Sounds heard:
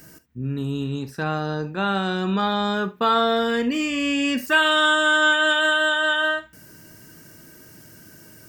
singing, human voice